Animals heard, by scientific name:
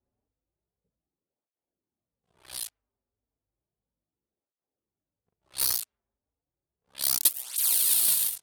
Arcyptera fusca